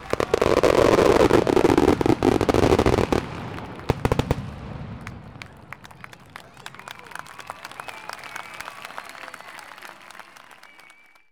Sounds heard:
crowd, fireworks, human group actions, explosion